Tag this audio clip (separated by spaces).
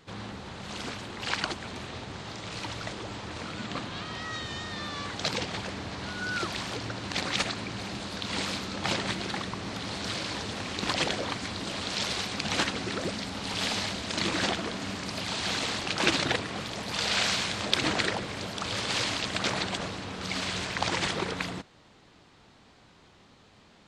field-recording road-trip summer travel vacation washington-dc